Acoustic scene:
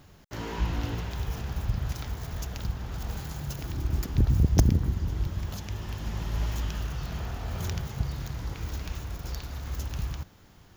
residential area